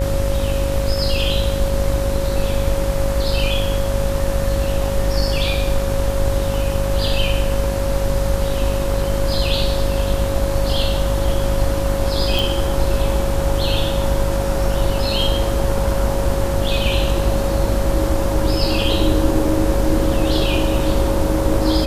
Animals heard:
Red-eyed Vireo